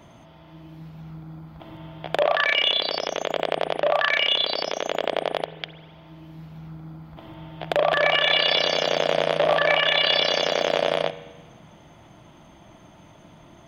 Using an analog "buttset" or test-set telephone, clipping the leads from an EXFOMAXTESTER device and hearing the tones from testing a line, at a terminal/crossbox location (roadside).
Cut some low frequencies and added 2s, 5s, then 3s digital-delay effects automated and a reverb effect.